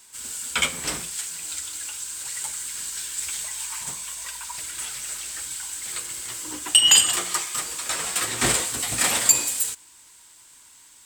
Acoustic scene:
kitchen